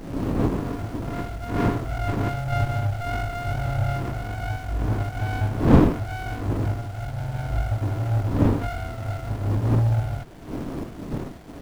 cloudcycle-cloudmammut.99
ambient, divine, drone, evolving, soundscape, space